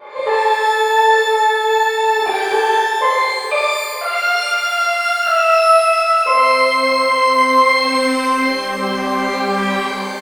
house sample with mellotron